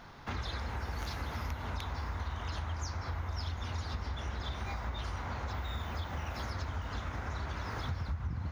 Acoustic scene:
park